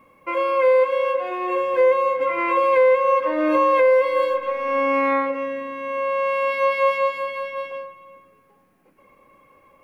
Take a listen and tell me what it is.
Baroque Phrases on Violin. Improvising some kind of D Major Scale going Up and/or Down while adding some Ornamentation.